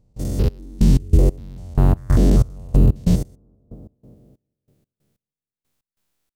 DnBbassline160bpm5+beat
Dark, acidic drum & bass bassline variations with beats at 160BPM
160bpm, acid, bassline, beat, dark, dnb, lfo